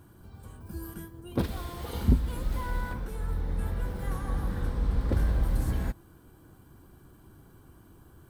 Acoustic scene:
car